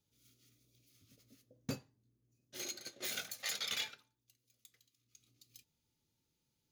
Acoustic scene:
kitchen